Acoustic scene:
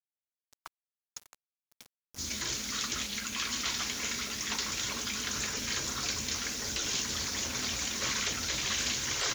kitchen